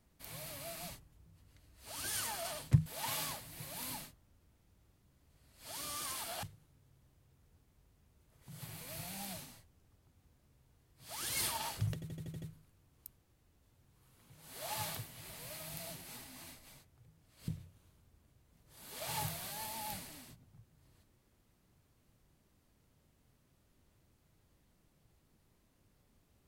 Miscjdr Car Seatbelt Pull out and recoil
Honda Fit Seatbelt Movement
Seatbelt, Safety, Buckle, Automobile